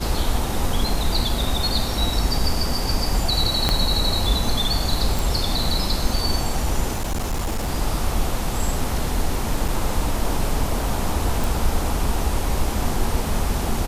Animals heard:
Brown Creeper, Ovenbird, Winter Wren